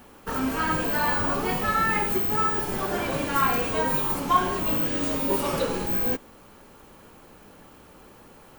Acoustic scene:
cafe